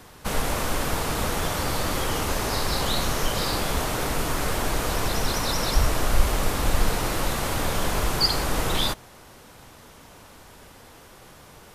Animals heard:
Dusky Flycatcher, Fox Sparrow, MacGillivray's Warbler